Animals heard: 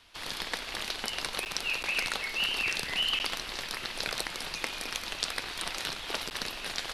Red-billed Leiothrix